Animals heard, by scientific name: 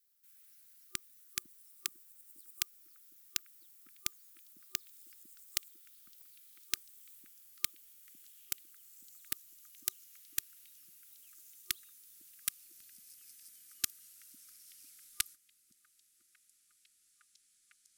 Poecilimon jonicus